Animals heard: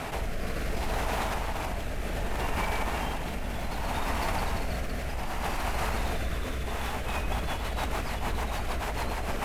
Black-throated Blue Warbler, Hermit Thrush, Winter Wren